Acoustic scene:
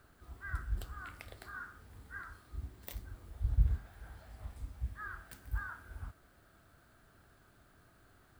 park